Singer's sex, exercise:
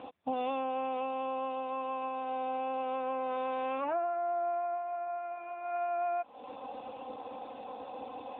male, long tones